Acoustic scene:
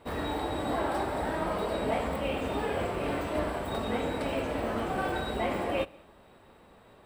subway station